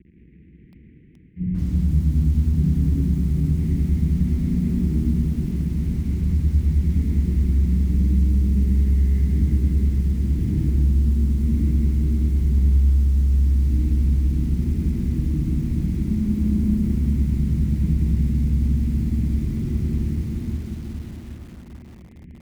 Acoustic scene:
cafe